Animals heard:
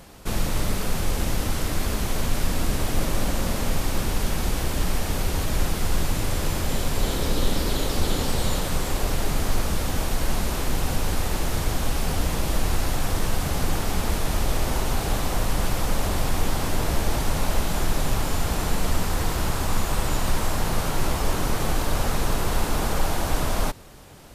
Blackburnian Warbler, Golden-crowned Kinglet, Ovenbird